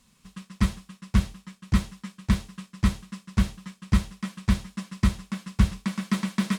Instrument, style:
drum kit, rock